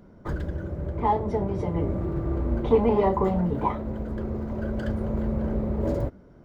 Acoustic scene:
bus